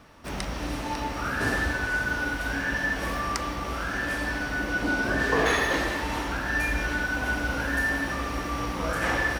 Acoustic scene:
cafe